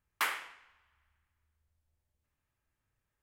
Clap at Two Church 4
Clapping in echoey spots to map the reverb. This means you can use it make your own convolution reverbs